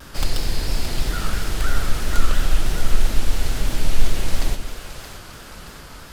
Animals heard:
American Crow, Pine Warbler